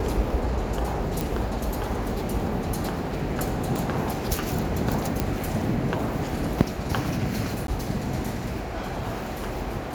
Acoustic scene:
subway station